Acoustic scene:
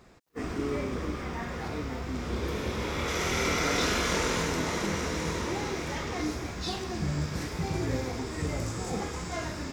residential area